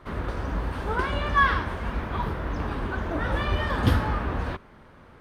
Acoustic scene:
residential area